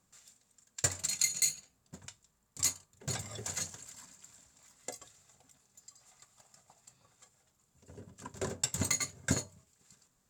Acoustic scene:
kitchen